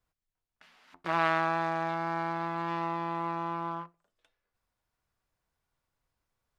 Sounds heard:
trumpet, brass instrument, musical instrument, music